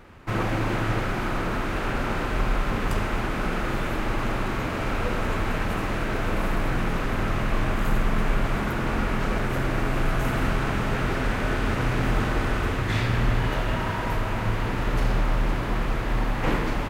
RG Open Parking Garage
Stationary recording of the ambiance of a open two level garage.